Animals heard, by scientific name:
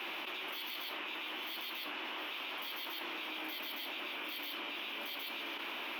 Pterophylla camellifolia